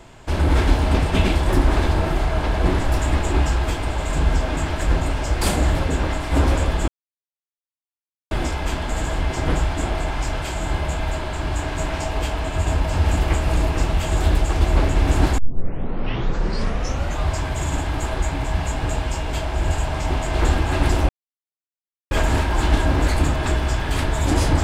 Distant Russian trap music heard from a train cabin. Khabarovsk - Yerofey Pavlovich
In corridor. Train steward is listening to trap music in her personal cabin. Sub-divided hi-hats. Moving through the wagon, some radio interference. Recorded with Tascam DR-40.